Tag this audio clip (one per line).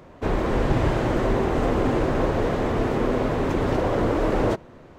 storm
wind
woosh